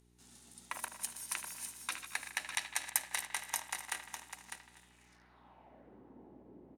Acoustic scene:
kitchen